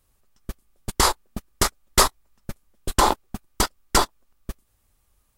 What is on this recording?
Beatbox 01 Loop 014a CracklingBeat@120bpm
Beatboxing recorded with a cheap webmic in Ableton Live and edited with Audacity.
The webmic was so noisy and was picking up he sounds from the laptop fan that I decided to use a noise gate.
This is a clap pattern with no bass. USeful to overlay on other rhythms that already contain a kick.
Perhaps sounds a bit too crispy and strong in the high frequencies, due to being recorded with a cheap webmic.
noise-gate, Dare-19, claps, loop, beatbox, 120-bpm, rhythm, crispy, clap